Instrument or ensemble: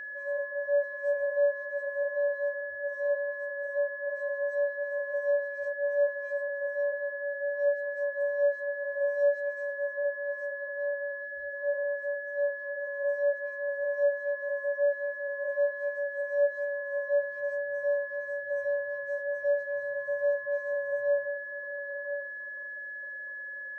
wine glasses